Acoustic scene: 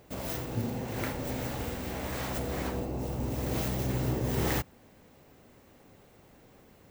elevator